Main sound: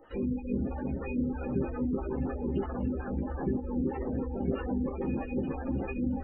slide rail